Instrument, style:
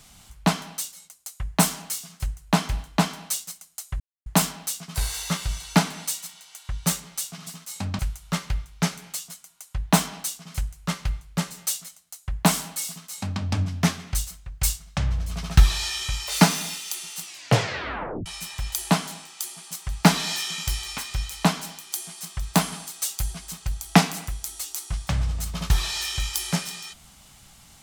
drum kit, funk